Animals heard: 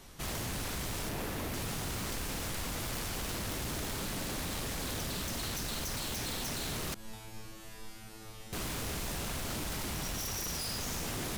Black-throated Green Warbler, Ovenbird